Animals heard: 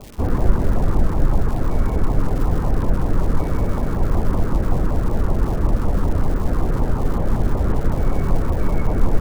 Blue Jay, Ovenbird